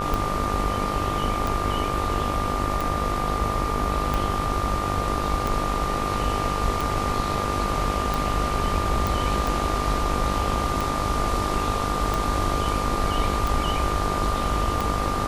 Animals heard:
American Robin, Red-eyed Vireo